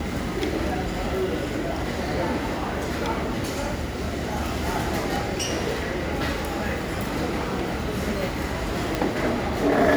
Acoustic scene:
crowded indoor